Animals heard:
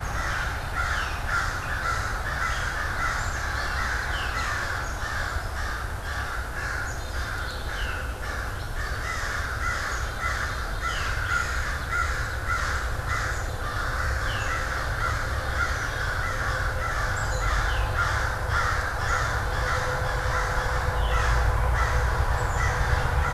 American Crow, Black-capped Chickadee, Gray Catbird, Veery